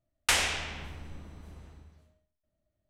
Concrete Entrance Tunnel 3
This is a free recording of the entrance tunnel to the subway station in masmo :)